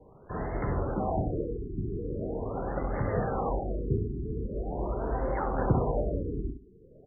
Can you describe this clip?
soundscape in USJ
At first, the cars pass through in front of the school. And then, the people were talking around and pass by us when we went through the school-yard. We walked up the stairs and pass through the playground, we heard children playing basketball. We heard the balls hit the ground and the children screaming and shouting. Beside that, there was a sound of repairing near the terrace. At the end, we arrived canteen and we heard the students talking.
playground, kids, children, shouting, basketball, school, canteen, playing, the-birds